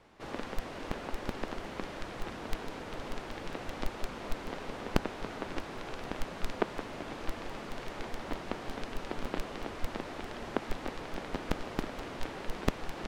Synthesized record pops.